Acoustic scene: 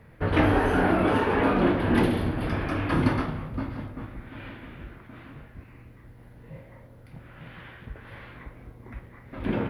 elevator